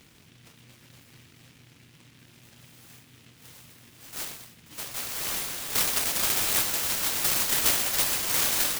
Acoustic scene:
restroom